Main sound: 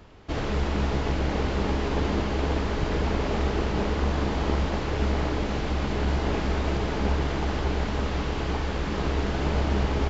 fan